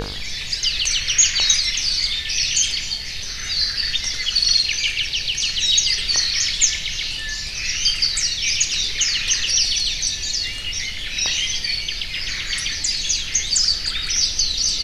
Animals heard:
Apapane, Iiwi, Omao, Warbling White-eye